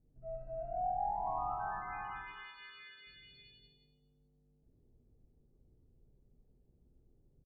a tinkley synth buildup
build, synth, Tinkley